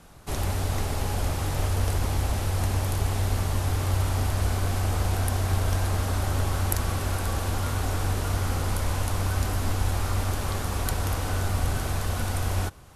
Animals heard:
Canada Goose